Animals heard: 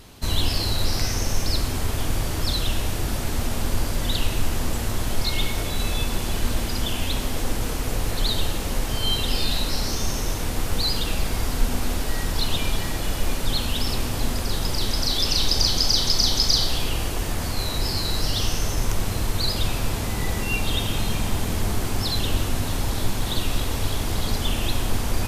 Black-throated Blue Warbler, Hermit Thrush, Ovenbird, Red-eyed Vireo